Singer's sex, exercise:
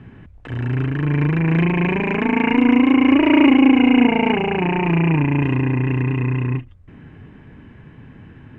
male, scales